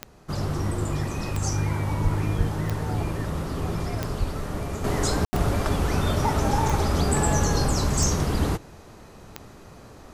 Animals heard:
Melodious Blackbird, Rufous-capped Warbler